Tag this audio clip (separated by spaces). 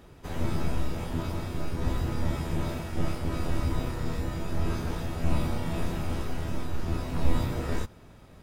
drone effect noise reaktor electronic soundscape